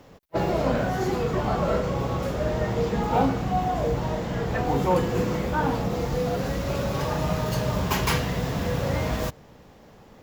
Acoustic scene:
restaurant